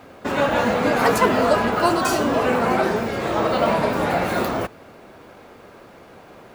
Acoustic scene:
crowded indoor